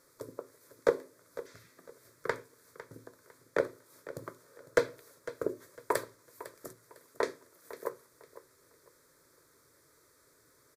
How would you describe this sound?
Pasos en madera
By, Steps, Wooden